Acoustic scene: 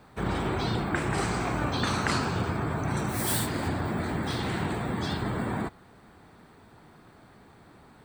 park